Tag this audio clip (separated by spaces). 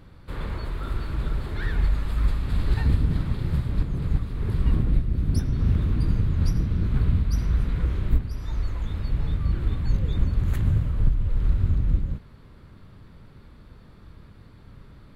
atmosphere ambient soundscape general-noise ambience field-recording background-sound london ambiance city